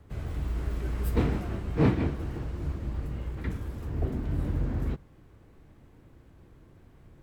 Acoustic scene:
bus